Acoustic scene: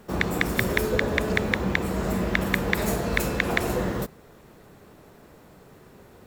cafe